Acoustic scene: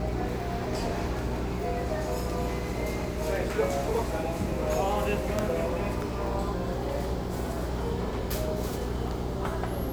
restaurant